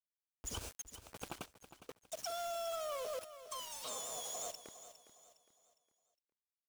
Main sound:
crying